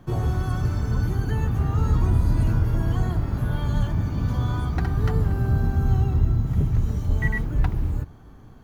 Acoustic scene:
car